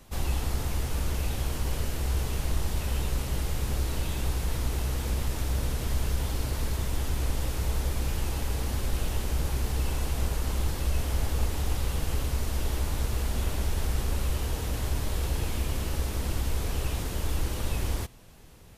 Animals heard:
Red-eyed Vireo